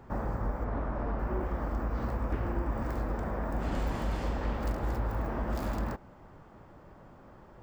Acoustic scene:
residential area